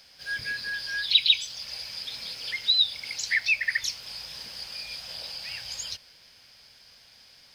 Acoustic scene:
park